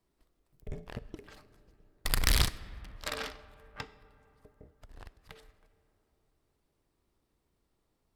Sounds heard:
domestic sounds and home sounds